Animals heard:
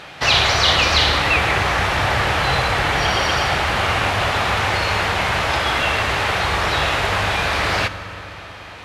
Eastern Towhee, Northern Cardinal, Ovenbird